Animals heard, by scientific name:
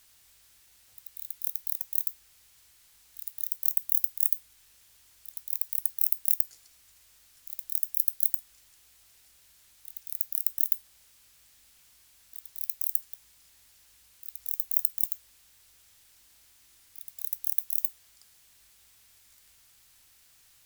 Barbitistes yersini